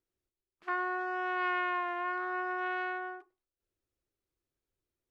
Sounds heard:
trumpet, brass instrument, musical instrument, music